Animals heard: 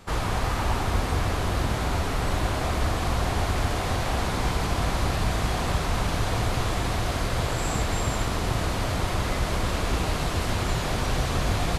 Cedar Waxwing